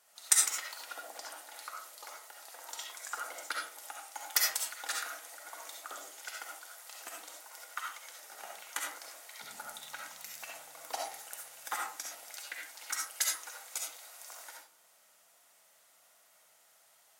Frying an egg, high heat. Frying sounds only.
EGG, EGGS, FRYING, OWI